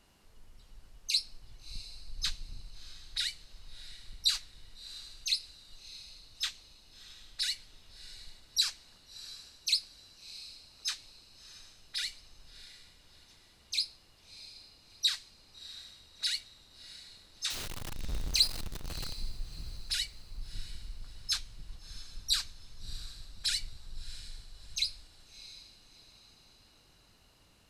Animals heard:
Black-headed Saltator